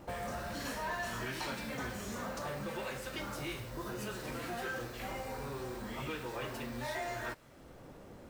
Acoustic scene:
cafe